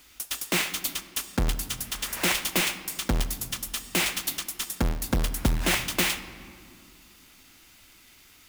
dubsteploop 140BPM 4
snare, kick, shaker, hat, drum, hi, loop, drumstep, dubstep